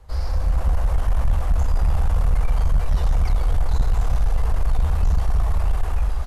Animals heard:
American Woodcock, Gray Catbird